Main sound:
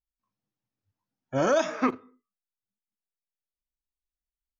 sneeze